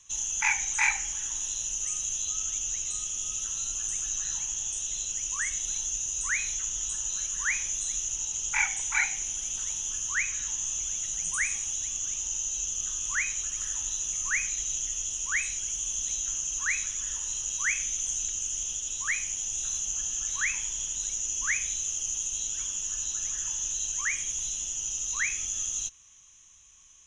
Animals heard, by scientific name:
Leptodactylus fuscus, Scinax fuscovarius